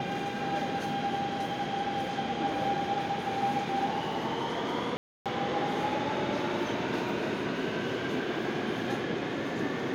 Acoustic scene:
subway station